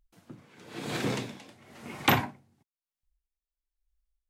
Closet Door (sliding and hitting)
Sliding door closing
close, closet, closing, door, slide